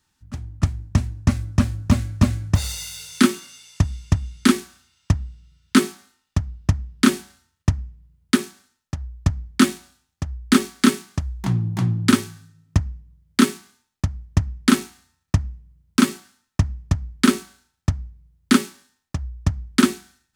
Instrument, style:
drum kit, rock